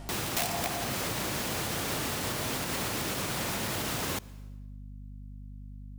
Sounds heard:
fart